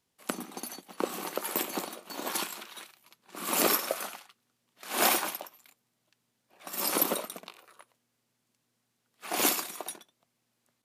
Glass-Plate Crunching
A plate broke in the house so to avoid trouble we taped it up inside a box...course once it rattled a bit I couldn't help myself.
Recorded on an iPhone 6.